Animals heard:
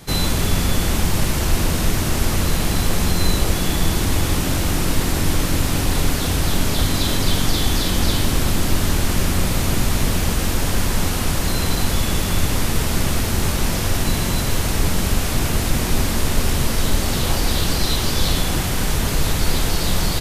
Black-capped Chickadee, Black-throated Green Warbler, Ovenbird